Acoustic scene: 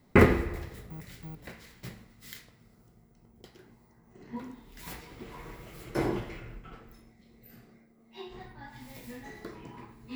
elevator